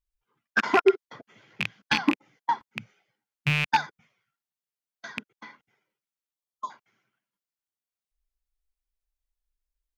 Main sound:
cough